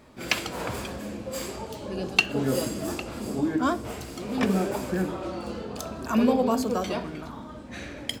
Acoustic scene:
restaurant